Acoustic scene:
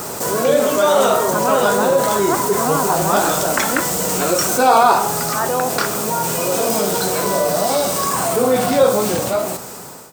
restaurant